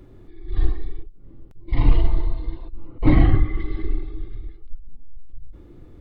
Some short growls used in my Zod2 recording.
beasts, creatures, growl, horror, monster, scary